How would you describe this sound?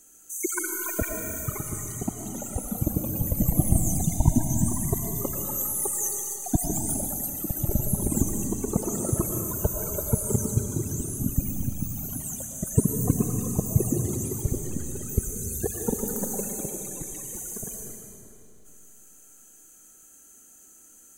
REmixed gong
This is a remix of 249542. Just ran it through a FX evaluator, adjusted the dynamics and remixed channels.